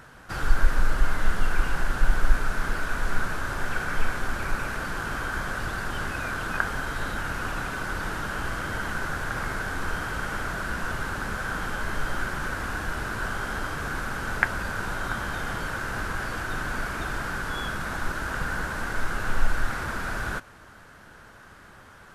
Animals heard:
Apapane, Omao